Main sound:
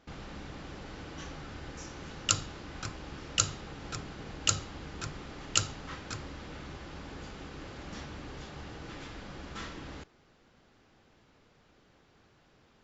valve